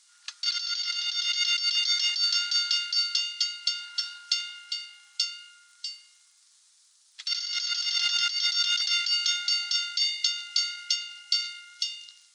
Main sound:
fire alarm